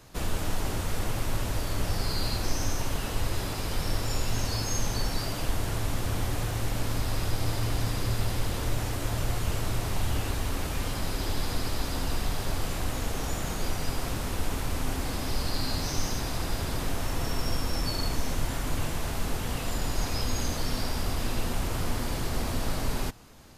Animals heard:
Black-throated Blue Warbler, Black-throated Green Warbler, Brown Creeper, Dark-eyed Junco